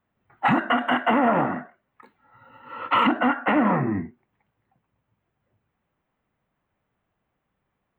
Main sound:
throat clearing